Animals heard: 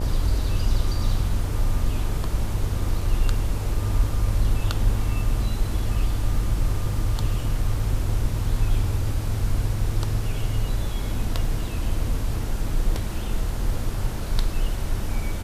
Hermit Thrush, Ovenbird, Red-eyed Vireo